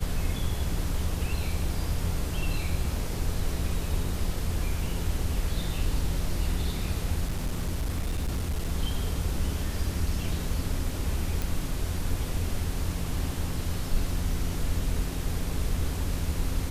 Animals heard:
Red-eyed Vireo